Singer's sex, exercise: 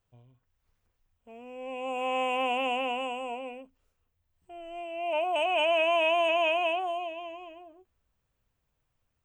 male, long tones